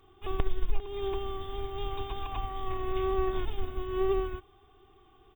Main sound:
mosquito